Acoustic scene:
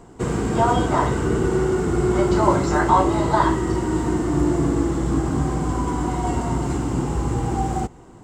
subway